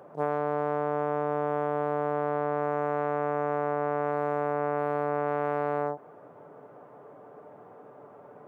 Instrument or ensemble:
trombone